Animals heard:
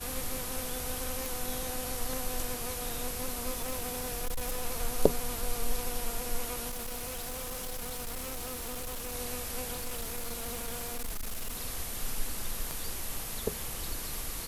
Eurasian Skylark, House Finch